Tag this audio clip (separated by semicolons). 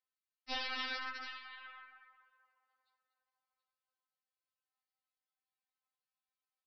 explosion; gun; rifle; hunt; projectile; firing; fire; shoot; shot; gunshot; weapon; shooting